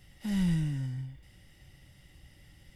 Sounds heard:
sigh, human voice